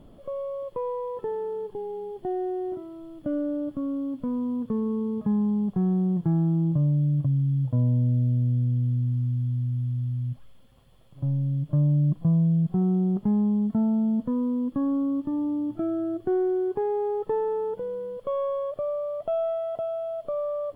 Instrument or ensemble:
electric guitar